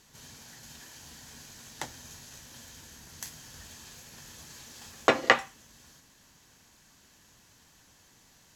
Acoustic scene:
kitchen